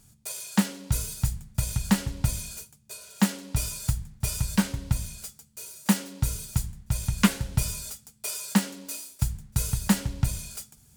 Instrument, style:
drum kit, hiphop